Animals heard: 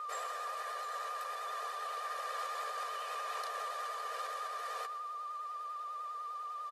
Black-capped Chickadee